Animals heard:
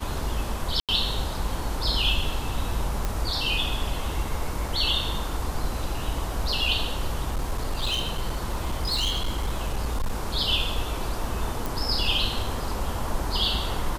Red-eyed Vireo